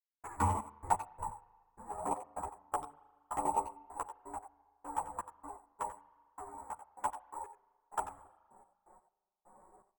chain link fence abuse
recordings of a grand piano, undergoing abuse with dry ice on the strings
torture, dry, screech, ice, abuse, piano, scratch